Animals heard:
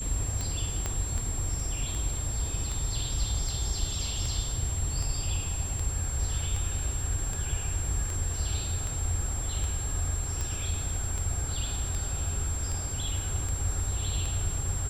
Ovenbird, Red-eyed Vireo